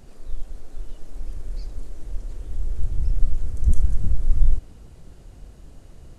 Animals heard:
Hawaii Amakihi